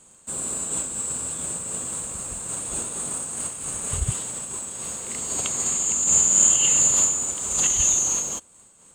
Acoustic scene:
park